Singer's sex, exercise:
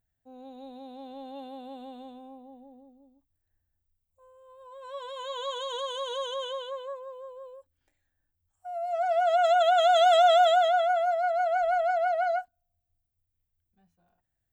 female, long tones